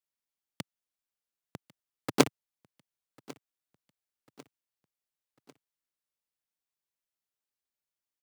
Opening a padlock on a gun box.